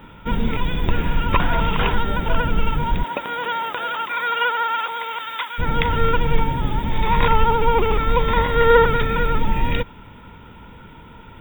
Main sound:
mosquito